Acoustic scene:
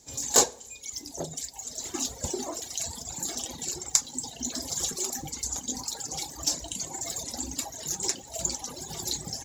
restroom